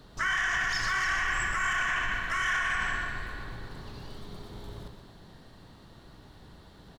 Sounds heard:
crow, bird, wild animals, animal